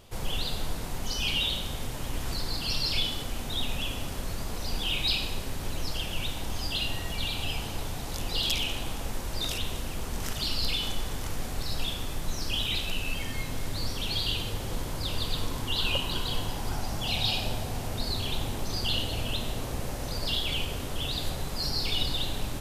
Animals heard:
Chestnut-sided Warbler, Red-eyed Vireo, Wood Thrush